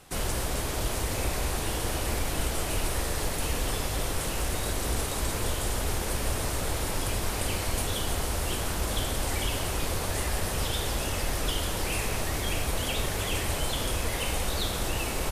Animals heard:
Black-headed Grosbeak